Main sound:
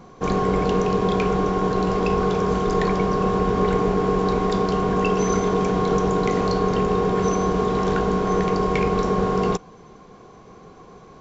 pump